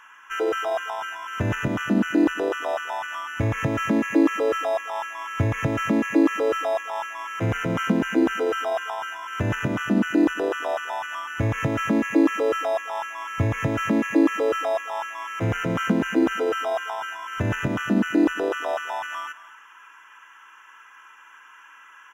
8 bit game loop 001 only organ long 120 bpm
game, nintendo, 8-bits, electronic, 120, sega, beat, gameloop, gameboy, 8, 8bit, bit, 8-bit, drum, synth, loops, bpm, bass, loop, gamemusic, free, mario, electro, music